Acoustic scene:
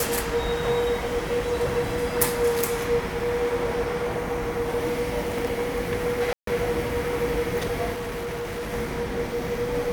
subway station